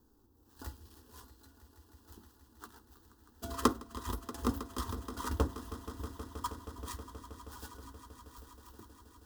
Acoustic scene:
kitchen